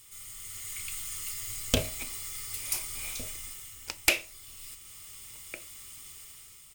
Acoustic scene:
kitchen